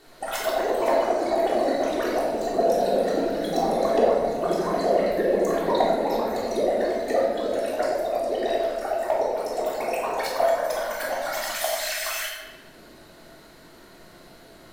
Bubbles Descend & Ascend
Long sequence using air can in glass of water descending into glass of water and also coming back up again